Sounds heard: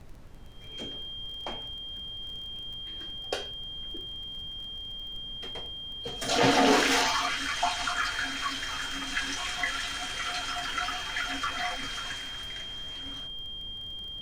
door open close, light switch, toilet flushing